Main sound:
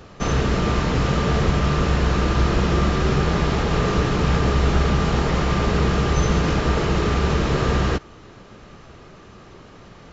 fan